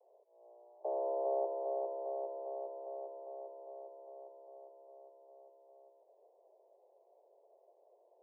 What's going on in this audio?
This is a sound effect I created using ChipTone.
emergency, horror, chiptone, signal, tension, attention, danger, taunt, sfx, effect, siren, attack, slow, warning, alarm, sound